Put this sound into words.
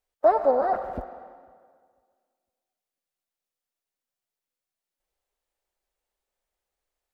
A sound effect I made for my indie game projects.